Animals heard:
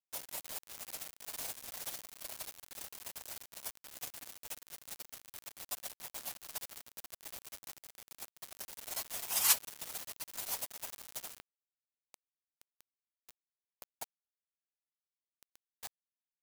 Black-throated Blue Warbler